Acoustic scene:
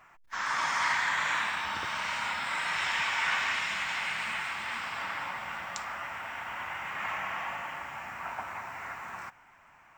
street